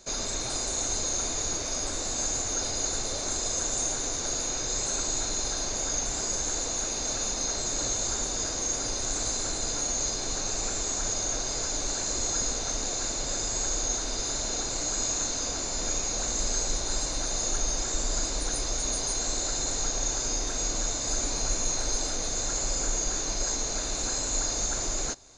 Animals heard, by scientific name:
Leptodactylus notoaktites